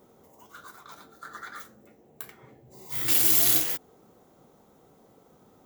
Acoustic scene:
restroom